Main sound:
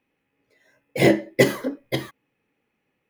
cough